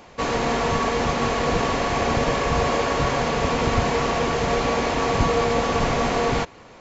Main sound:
fan